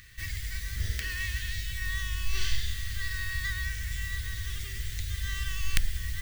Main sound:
mosquito